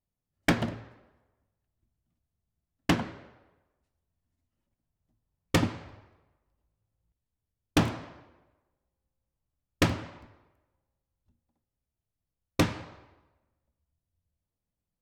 Wood Hit 01
Nice solid, percussive hits on plywood. Recorded in a 28,000ft³ shop hence the natural reverb.
Rode M3 > Marantz PMD661.
bang, boom, drop, explosion, hit, impact, percussion, percussive, pop, pow, shield, smack, strike